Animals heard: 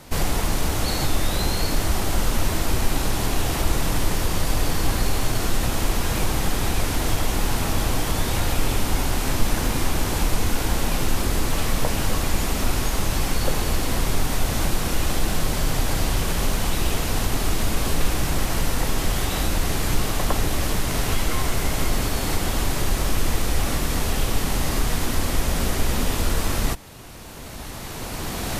Eastern Wood pewee